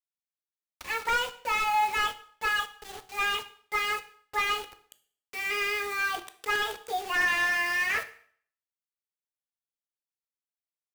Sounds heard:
speech, human voice